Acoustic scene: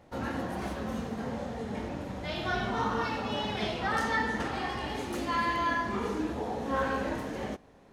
cafe